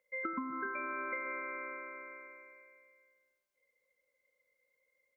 Puzzle Game Victory Melody
win, beep, bloop, end, click, synth, game, game-menu, uix, startup, application, menu, puzzle, lose, mute, bleep, correct, clicks, sfx, event, ui, gui, timer, blip, achievement, button, buttons